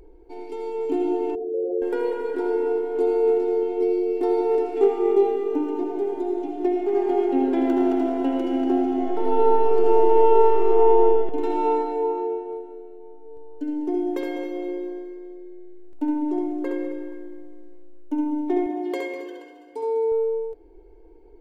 Spring Sleet song by James Marlowe
A sad slow song played on a ukulele
Free, Music, Royalty